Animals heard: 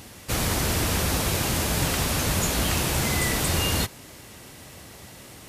Hermit Thrush, Red-eyed Vireo